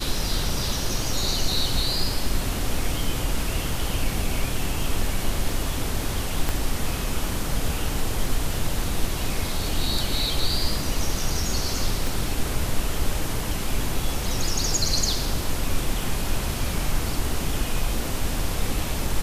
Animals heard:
American Robin, Black-throated Blue Warbler, Chestnut-sided Warbler, Ovenbird